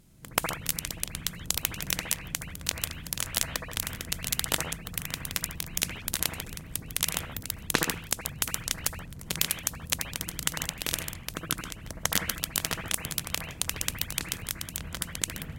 campfire medium slight forest slap echo
medium, forest